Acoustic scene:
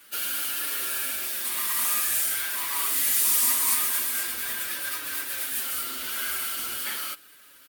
restroom